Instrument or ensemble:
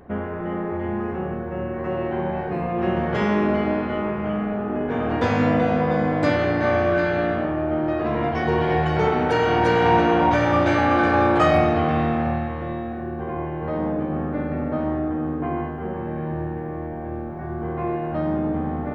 solo piano